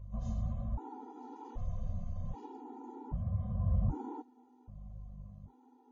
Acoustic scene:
bus